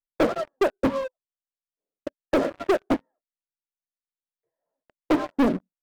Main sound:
cough